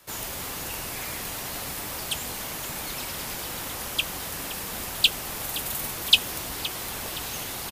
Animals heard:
Scarlet-chested Sunbird